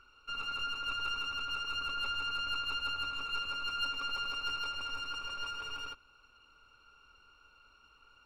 violin tremolo F5
tremolo, violin